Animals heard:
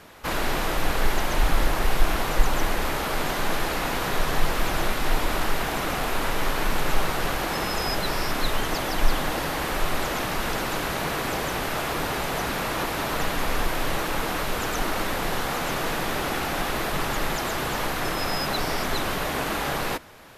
American Pipit, White-crowned Sparrow